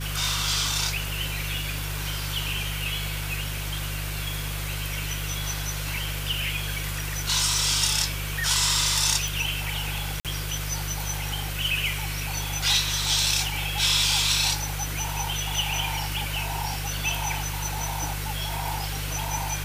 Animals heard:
Ring-necked Dove